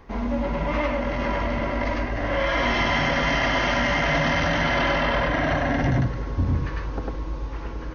CABINET SQUEAK(echo)
This was a squeaky cabinet hinge. I added the effect to give it a 'haunted house' sound. Thanks. :^)
Hinge, Spooky, Squeak